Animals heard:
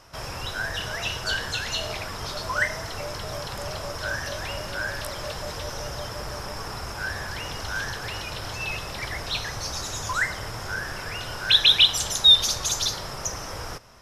Emerald-spotted Wood-Dove